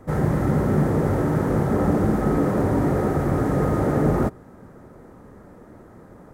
While I was asleep a train and an airplane passed by in the distance. Recorded by my SONY Stereo Dictaphone from the garden.